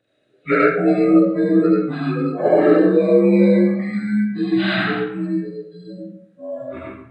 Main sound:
sigh